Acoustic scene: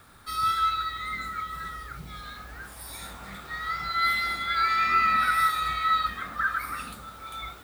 residential area